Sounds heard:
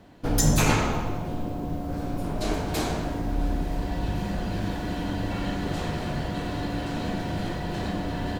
sliding door, door, domestic sounds and home sounds